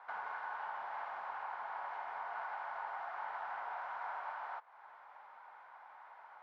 Ambience Train 2
It is taken inside the local train during the journey.